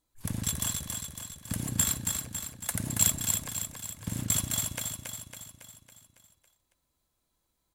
Chainsaw start. Recorded with zoom h4n.